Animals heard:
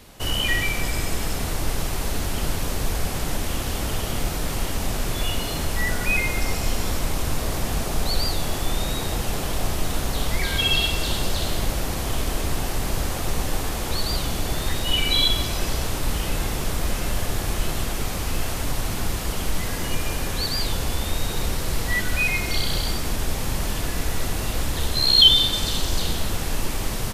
Eastern Wood pewee, Ovenbird, Wood Thrush